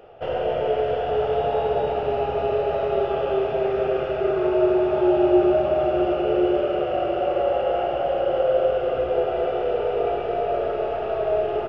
hawnted halo
took two samples from circuit bent devices created by friend mark murray and convoluted them together in sound forge...
atmospheric, banshee, brain-slugs, eerie, ghost, horror, processed, space